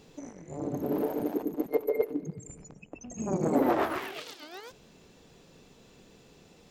ESERBEZE Granular scape 36
16.This sample is part of the "ESERBEZE Granular scape pack 3" sample pack. 4 minutes of weird granular space ambiance. Wonderful weirdness.